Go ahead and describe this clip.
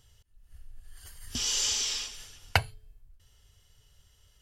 Bicycle Pump - Metal - Slow Release 07
A bicycle pump recorded with a Zoom H6 and a Beyerdynamic MC740.
Valve, Pressure, Metal, Gas, Pump